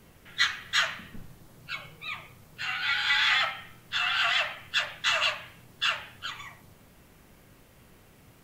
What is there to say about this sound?
Calls of an urban fox, recorded at 1:10am in Portsmouth UK with a One Plus 6 mobile.